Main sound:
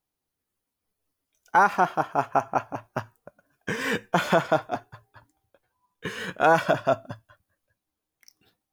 laughter